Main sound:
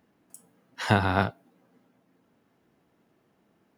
laughter